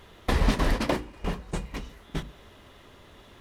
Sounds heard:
train, rail transport, vehicle